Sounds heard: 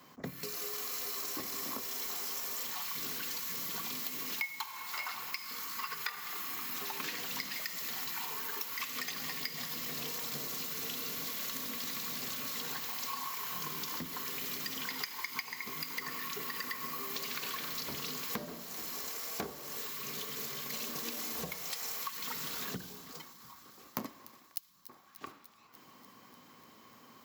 cutlery dishes, running water